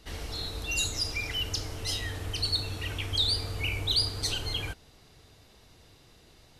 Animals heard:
Gray Catbird